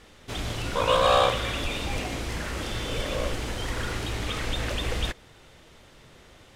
assorted birds recorded at St. Marks Wildlife Refuge in north Florida - morning, March 17, 2015
I just used a Sansa Clip + MP3 player to record, & edited on a Traction T-3 DAW. I normalized, added a touch of verb & ran it through a mastering plug